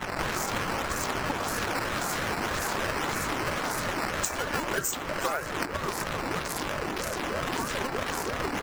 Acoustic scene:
subway station